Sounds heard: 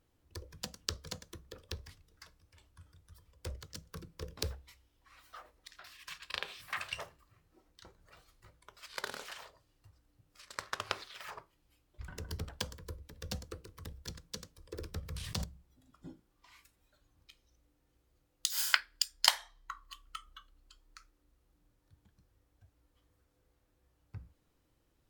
keyboard typing